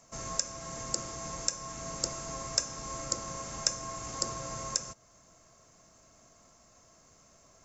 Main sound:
valve